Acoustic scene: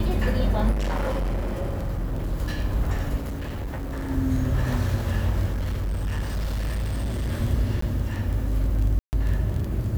bus